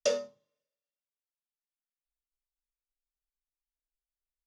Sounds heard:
cowbell, bell